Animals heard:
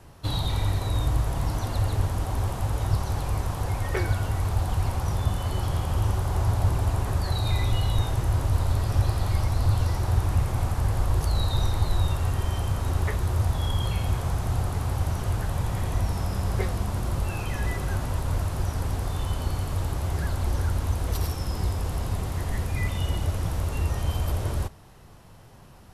American Crow, American Goldfinch, Red-winged Blackbird, Wood Thrush